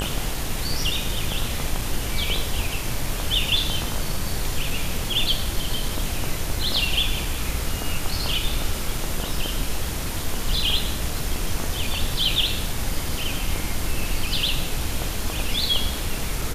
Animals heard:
Black-throated Green Warbler, Red-eyed Vireo